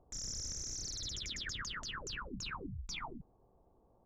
A slowing, retro sci-fi laser zap sound.